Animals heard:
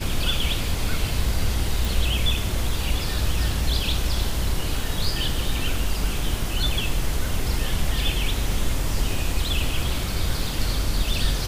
Ovenbird, Red-eyed Vireo